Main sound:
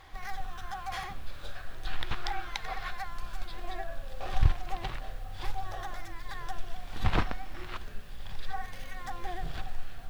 mosquito